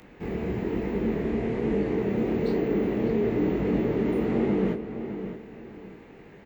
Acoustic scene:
subway